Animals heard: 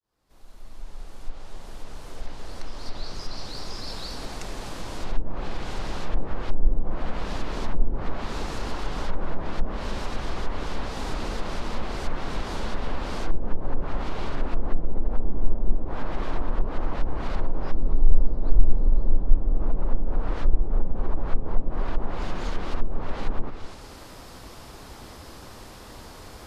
Black-capped Chickadee, Common Yellowthroat